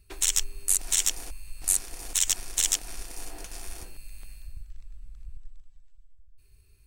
Magical Zap
Energy, light, power of electrons and protons unite! Smash this non-believer into their molecules! For there is no smaller unit of existence!
Edited with Audacity.
rpg, ampere, game, spellcaster, priest, video-game, hexer, electricity, cast, magnetic, zap, zapping, magic, caster, industrial, role-playing-game, shaman, spark, gothic, power, sorcerer, magical, sparks, light, game-sound, volt, spell, witch